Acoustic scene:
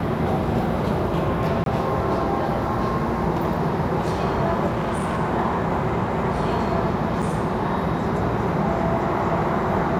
subway station